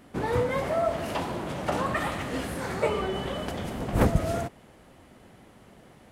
Second recording of the exit doors in the Paris metro.